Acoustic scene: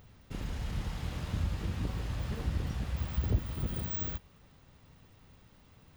street